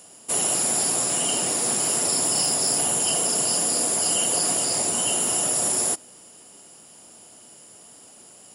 2017-02-08 Dumaguete 1115pm
Recorded with an iPhone in Dumaguete, Philippines. Evening ambiance in the suburbs, particularly of dogs.